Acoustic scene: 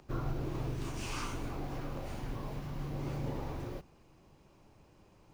elevator